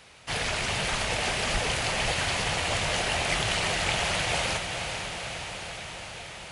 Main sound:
stream or river